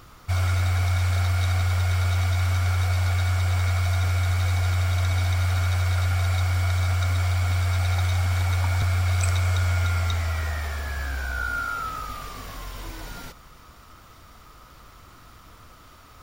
WD Green EZRX - 5400rpm - Slow spinup - FDB
A Western Digital hard drive manufactured in 2012 close up; spin up, writing, spin down.
This drive has 4 platters.
(wd30ezrx)
motor, rattle, disk, drive, hard, hdd, machine